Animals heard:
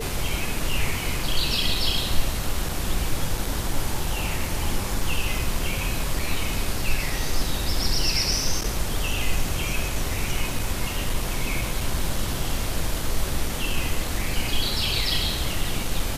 American Robin, Black-throated Blue Warbler, Mourning Warbler, Veery